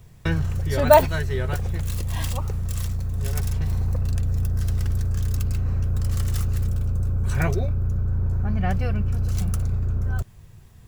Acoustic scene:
car